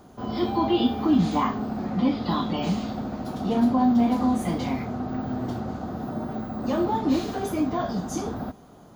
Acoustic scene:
bus